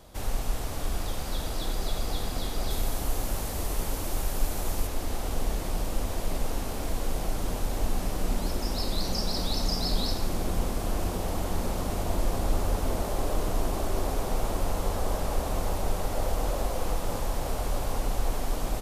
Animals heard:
Common Yellowthroat, Ovenbird